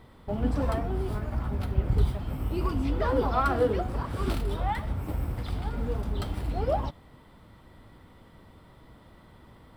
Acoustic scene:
park